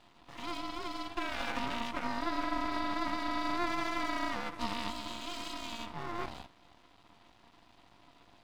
Women song echo
Sound of a Tea garden workers signing at leisure.
ambient, Tea, Garden, Field-recording, Sylhet, Makbul, Bangladesh